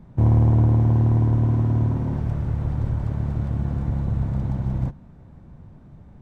MGB at exhaust start drive shift
Recorded with the mic on the rear bumper of a 1974 MGB sportscar. Start, drive off, up through gears, steady state, and shut-off. Very throaty period correct exhaust note appropriate for British sports cars from the 30's through 80's. Recorded outside of car so would work best for driving follow shots, drive by's, or car entering/leaving a scene. Think of a fighter pilot driving up in his MG car to the airfield in Battle of Britain; yeah, that kind of scene!
british-sports-car, classic-car-exhaust, exhaust-sound, MG, MGA, MGB, MGTC